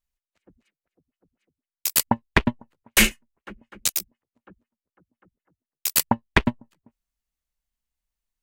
Massive Loop -50
An weird experimental loop with a minimal and minimal touch created with Massive within Reaktor from Native Instruments. Mastered with several plugins within Wavelab.
experimental, loop, minimal, drumloop, 120bpm